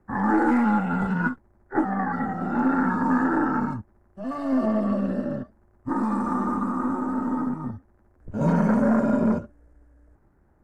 scrapped troll sounds
Old troll noises that were scrapped in later versions of Mortila (Hexen mod)
growl, troll, creature, beast, monster, roar